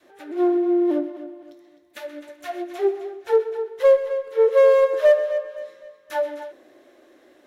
Part of a song I recorded with an acoustic flute for a song I wrote.